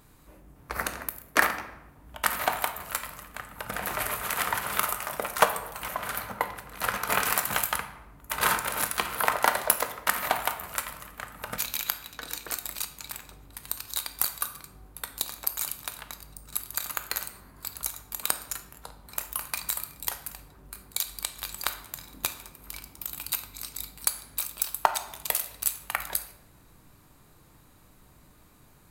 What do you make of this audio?
Junk shop
Hitting things with tiny spoons, rattling costume jewellery and a little bit of ambience.
Recorded with a Tascam DR-05.